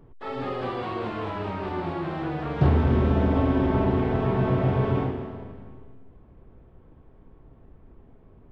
So I decided to create a few failure samples on a music-making program called Musescore. These are for big whopper failures and are very dramatic - they may also be used for a scary event in a film or play. For this project I used violins, violas, cellos, double basses, timpani, cymbals and brass. Enjoy!